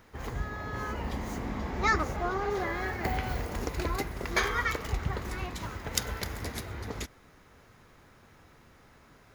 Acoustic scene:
residential area